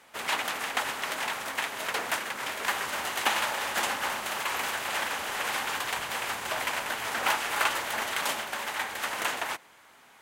Rain On a Tin Roof LOOP
At the request of another freesounder, here is an infinitely-seamless-loopable version of "Rain_On_a_Tin_Roof". Details - My front veranda roof is tin and it was raining so I stood under it holding a Rode NT4 mic in close proximity to the underside of the roof. Filtering this sound will change the perceived roof type. This is a stereo recording. The NT4 was connected to an Edirol R-09 mic-in (15 level setting).